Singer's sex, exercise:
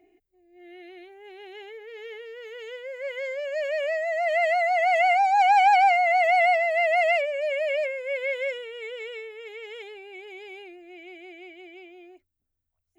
female, scales